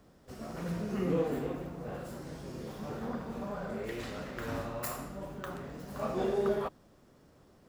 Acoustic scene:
crowded indoor